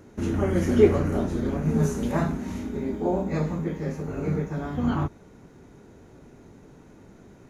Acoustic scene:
crowded indoor